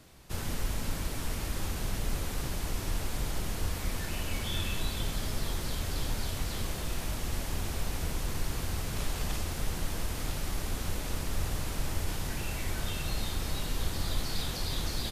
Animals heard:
Ovenbird, Swainson's Thrush